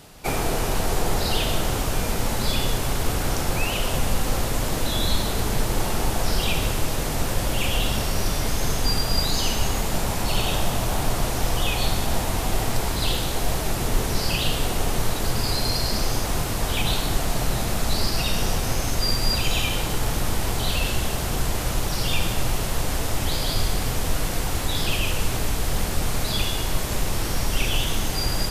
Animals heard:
Black-throated Blue Warbler, Black-throated Green Warbler, Great Crested Flycatcher, Red-eyed Vireo, Unknown